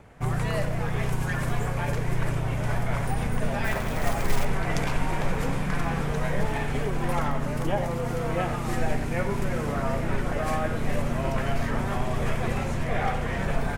A soundwalk through the Marin County Farmer's Market in San Rafael, California, in August 2006. Features lively voices, background music, ambient crowd sounds, and some distinguishable conversations. Stereo; recorded with Neumann KM-84 on a Fostex.